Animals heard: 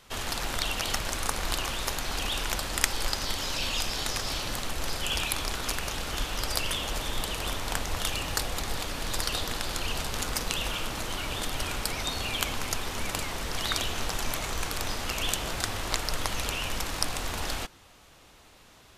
American Crow, Ovenbird, Red-eyed Vireo, Yellow-rumped Warbler